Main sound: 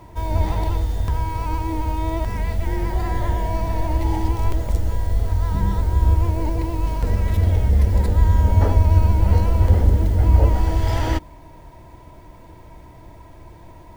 mosquito